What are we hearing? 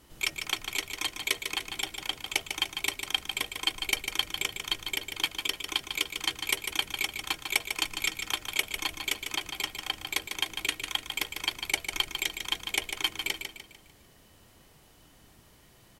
the ticking of an old alarm clock, recorded in the middle of the night
clock, alarm-clock, ticking